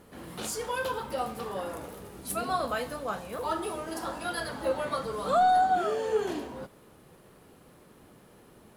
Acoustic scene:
cafe